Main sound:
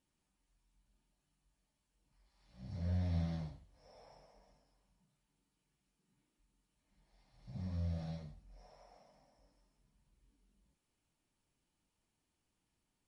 snoring